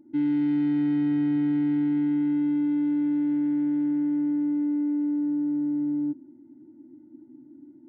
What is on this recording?
Dist sng D 4th str
D (4th) string.
guitar-notes, single-notes, distorted, guitar, distorted-guitar, distortion